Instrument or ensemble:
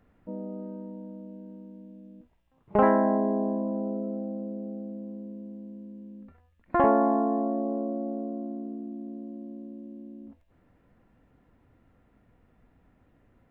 electric guitar